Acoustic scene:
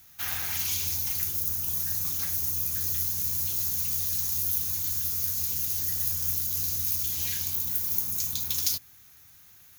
restroom